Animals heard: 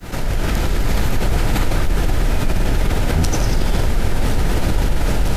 Black-capped Chickadee